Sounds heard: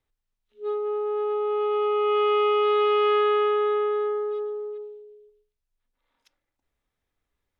wind instrument and woodwind instrument, musical instrument, music